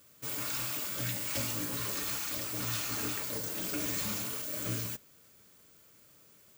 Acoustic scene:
kitchen